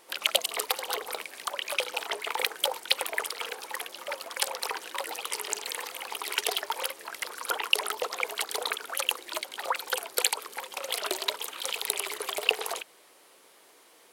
Medium Speed Dropping Water 2
Single Small Fountain recording, with Zoom H4
liquid, fountain, flow, river, brook, meditative, trickle, gurgling, shallow, flowing, gurgle, relaxing, babbling, waves, trickling, relaxation, water, creek, field-recording, bubbling, ambient, stream, splash, nature